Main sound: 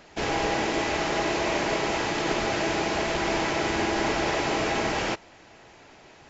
fan